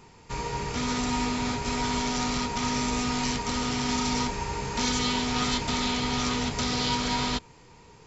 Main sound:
slide rail